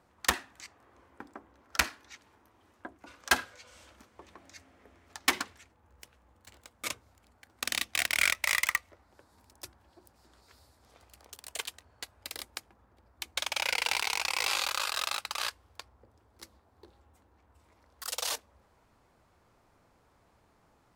masking tape handling pull stretch tape outside light traffic bg
pull, tape, stretch, masking, handling